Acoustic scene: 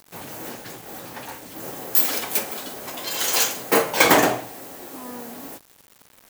kitchen